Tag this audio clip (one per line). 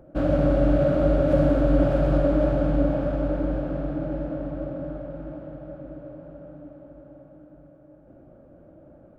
reverb
ambient
dark
experimental
atmosphere